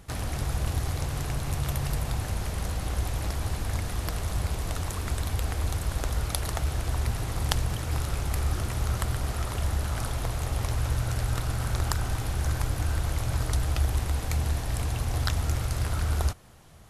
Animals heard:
American Crow